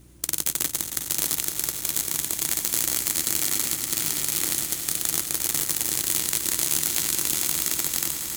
Electric Sparks
Sparks generated from a 35,000 volt DC Universal power supply
Equipment:
DPA 4060 stereo pair
Schoeps miniCMIT, Schoeps CMC 5U with MK8 capsule
Sound Devices MixPre-6
cracking, cracks, electric, electrical, electricity, glitches, glitching, heat, high, hot, ion, iron, power, sizzle, sizzling, spark, sparkling, sparks, supply, voltage